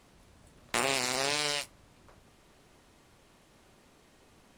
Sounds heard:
fart